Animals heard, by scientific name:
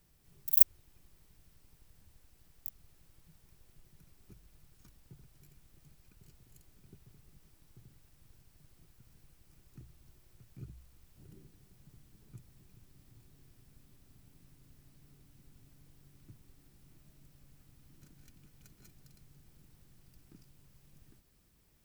Metrioptera brachyptera